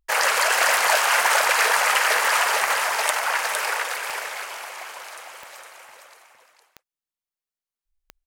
Water of a pool
Ambience sound effect of water coming out from a pool;
design, pool, ambience, sound, water